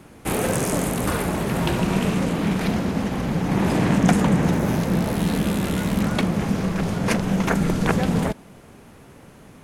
Recorded with LS11, car free day in Brussels. Stereo recording of people passing by on bikes.
Bicycle, voices, wheels